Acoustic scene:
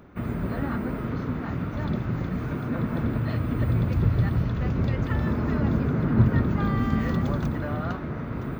car